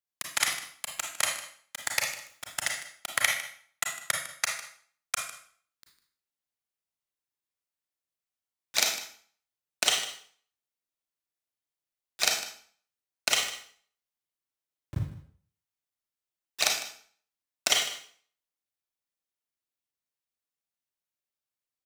DSLR Shutter Dials
DSLR long/short exposure shutter sound and using the dial. Canon 600D
dslr, handling, rattle, rattling, setting, setup, shutter, up